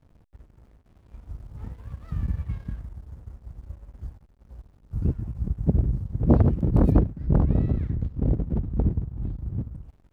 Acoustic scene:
park